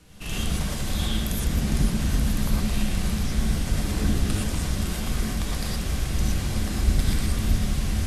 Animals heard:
Scarlet Tanager